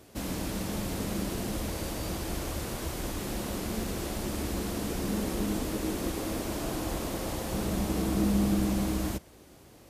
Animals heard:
Black-throated Green Warbler